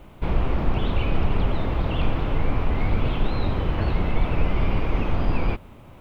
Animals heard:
Black-throated Green Warbler, Blue-headed Vireo, Eastern Wood pewee, Red-eyed Vireo, Tufted Titmouse